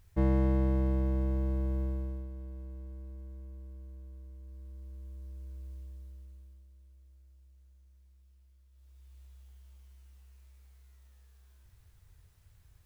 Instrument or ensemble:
fm piano